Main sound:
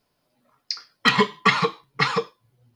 cough